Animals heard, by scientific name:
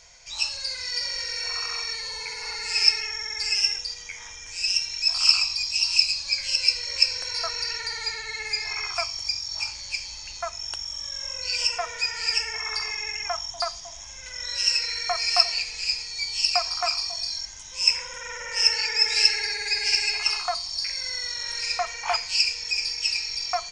Dendropsophus minutus, Dendropsophus nanus, Elachistocleis matogrosso, Leptodactylus elenae, Phyllomedusa sauvagii, Physalaemus albonotatus, Physalaemus nattereri, Scinax fuscovarius